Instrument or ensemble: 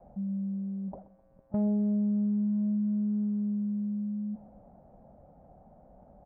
electric guitar